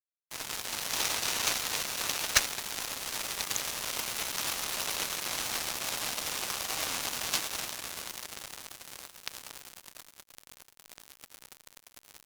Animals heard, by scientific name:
Tettigonia viridissima